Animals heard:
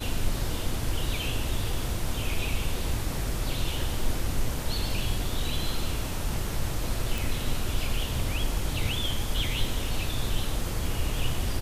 Eastern Wood pewee, Red-eyed Vireo, Scarlet Tanager